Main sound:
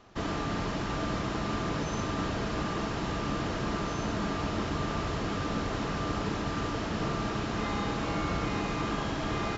fan